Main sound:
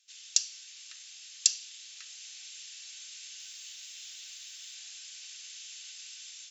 valve